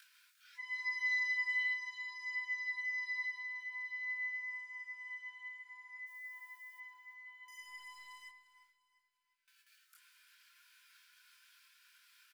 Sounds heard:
wind instrument and woodwind instrument, musical instrument, music